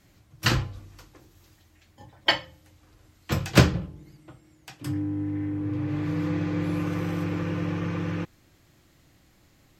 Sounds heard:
cutlery dishes, microwave